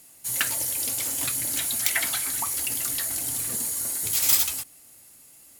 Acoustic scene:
kitchen